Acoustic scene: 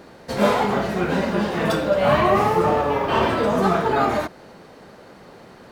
crowded indoor